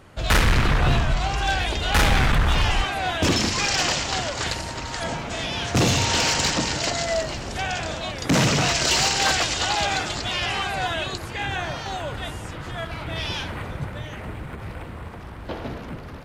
Pentecost1-Police-Crowd-Church-Explosion
I recorded this to use as a sound effect in a play called "Pentecost". The sounds I recorded were made by a college class in a theatre. I used a Crown SASS to make this recording. Here it is mixed with a sound clip from Syna-Max called War with other sounds as well to create the finished effect for the part of the play where the painting explodes. I also have just the crowd noise on here. After that the police jumed through the wall and started shooting people and I played a sound by Matt_G called m240.